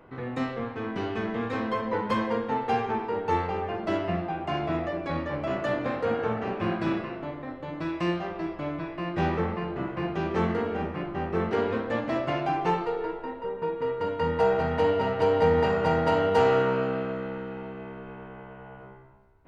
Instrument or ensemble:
solo piano